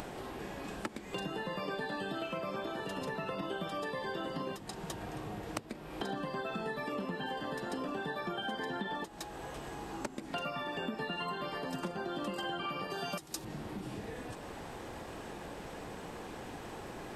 WOF slots3
Slot machine noises, Wheel of fortune bell, player saying “Come on big money” in background, losing and putting in more money into machine.
Casino, noises, clicking, machine, background, slot